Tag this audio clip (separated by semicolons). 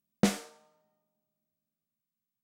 snare; dry; drum; real; stereo; instrument; multi; velocity